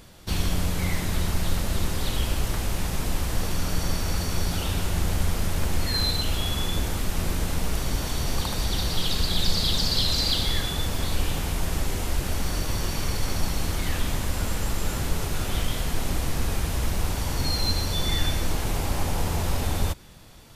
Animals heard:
Black-capped Chickadee, Dark-eyed Junco, Ovenbird, Red-eyed Vireo